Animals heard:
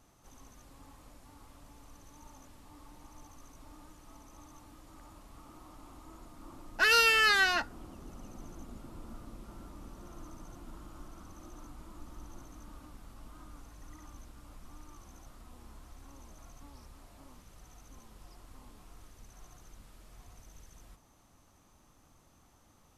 Egyptian Goose, Hadada Ibis